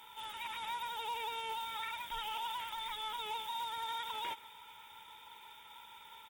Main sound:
mosquito